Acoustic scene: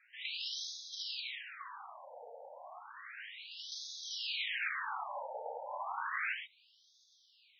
crowded indoor